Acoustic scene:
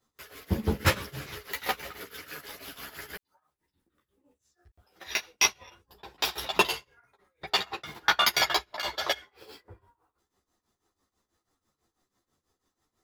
kitchen